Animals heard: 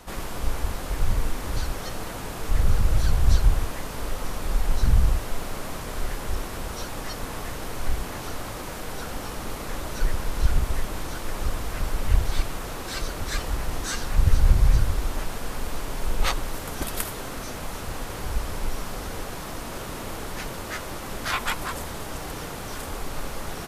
Steller's Jay